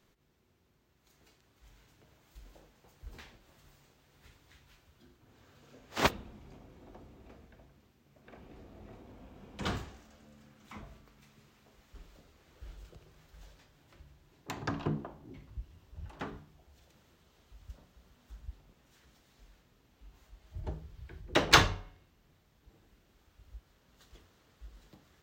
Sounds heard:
door open close, footsteps, wardrobe drawer open close